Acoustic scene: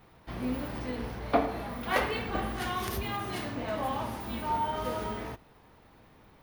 cafe